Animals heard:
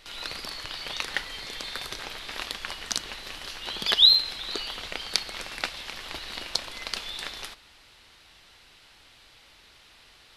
Iiwi